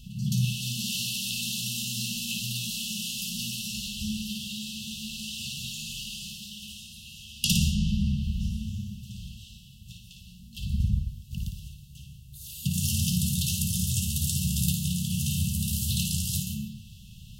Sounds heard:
door open close, running water, toilet flushing